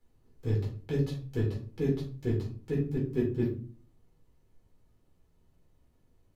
8bit8beat
Saying "bit" in a beat, arranged in Audacity, recorded with a Zoom H2.
beatbox, language, male, speaking, voice